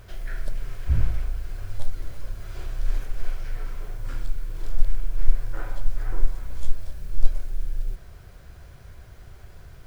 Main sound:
mosquito